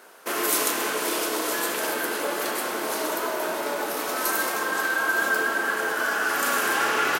Field recording in the city of Yogyakarta, Indonesia during august 2007. It is the moment of the call to prayer. There are many voices at the same time coming from different points of the city making the call. We can also hear some noise from the traffic and other people's voices.Recorded with Edirol R-09 and built-in mics.